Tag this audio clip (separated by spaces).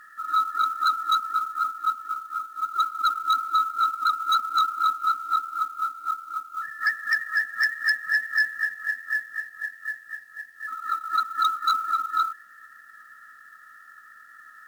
fx synthesizer hollow effects sound